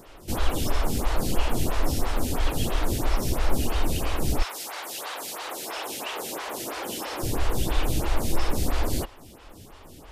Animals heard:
Pine Warbler, Red-eyed Vireo, Unknown Mammal